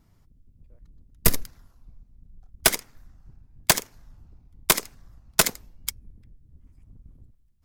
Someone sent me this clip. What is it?
An AK-47 firing a few times
Recorded with a Tascam dr-05